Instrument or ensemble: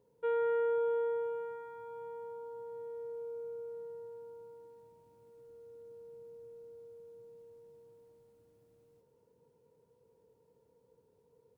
grand piano